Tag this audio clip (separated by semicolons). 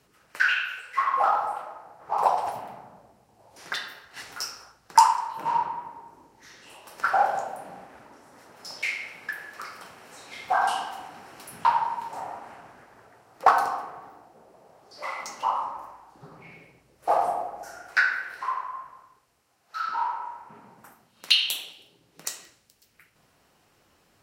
cave; cavern; drip; dripping; drips; drop; drops; mine; plop; plops; water; wet